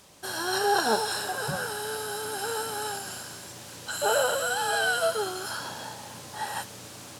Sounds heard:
hiss